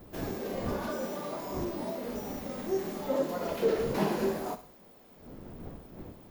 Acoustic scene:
cafe